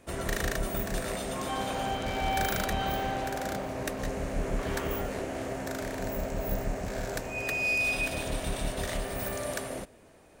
city lights playing cyber songs